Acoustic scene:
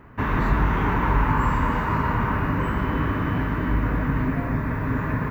street